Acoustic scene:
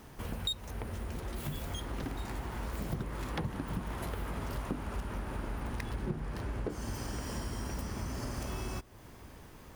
bus